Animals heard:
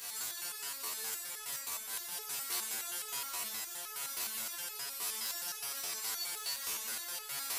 Black-throated Green Warbler